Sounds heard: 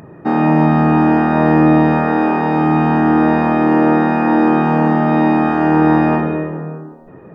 organ, keyboard (musical), musical instrument, music